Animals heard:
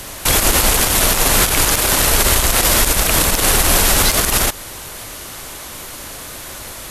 Hawaii Amakihi